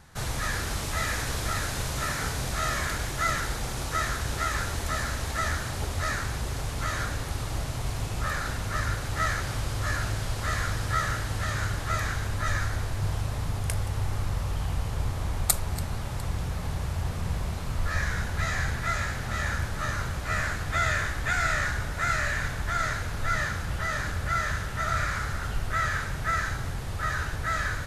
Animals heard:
American Crow